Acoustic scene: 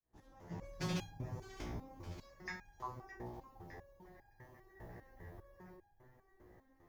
elevator